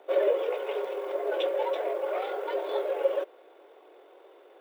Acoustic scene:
park